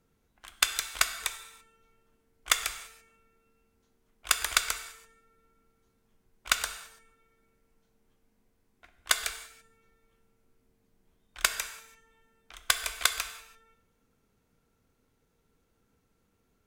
Zapper Trigger
This is the sound of the the NES light zapper's trigger.
clicks, loaded, nes, nintendo, spring, trigger, videogame, zapper